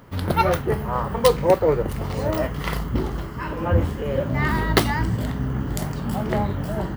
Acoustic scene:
park